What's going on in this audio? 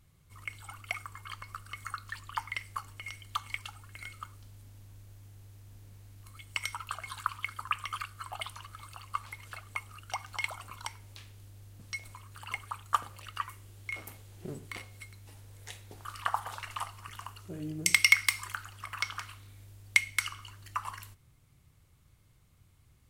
Paintbrush being cleaned in a jar - slower version
A paintbrush being rinsed/cleaned in a jar of water. Recorded with ZOOM H4N PRO.